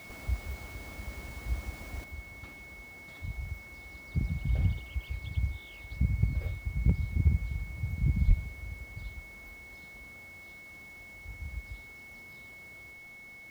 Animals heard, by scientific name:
Isophya pyrenaea